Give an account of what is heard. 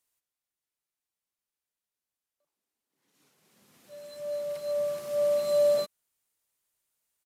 Sonic Postcard GemsEtoy Chiara
etoy, imagination, sonic